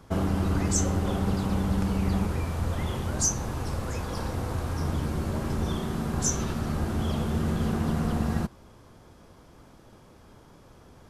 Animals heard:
Rufous-capped Warbler